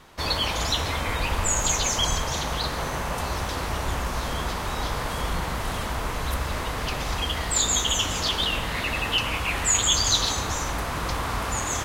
birds singing in the front with traffic and industrial noises in background
sitting at a river with a street in the back. some traffic is going. lots of birds singing
birds, lots, nature, summer